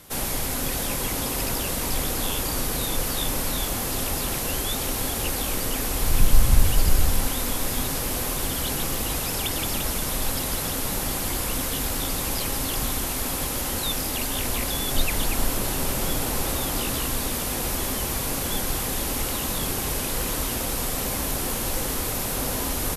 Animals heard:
Eurasian Skylark, Hawaii Amakihi